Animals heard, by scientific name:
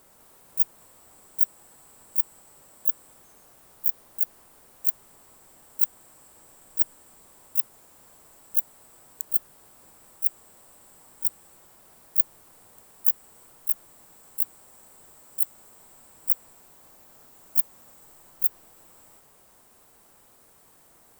Pholidoptera griseoaptera